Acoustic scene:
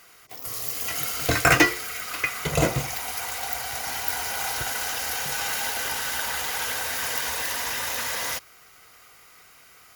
kitchen